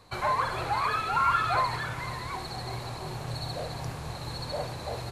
Coyotes with night ambiance
Field recording of coyotes barking and howling in the night time with reacting dogs, crickets and other night sounds, including a distant siren.
coyotes, crickets, dogs, field, nature, night, summer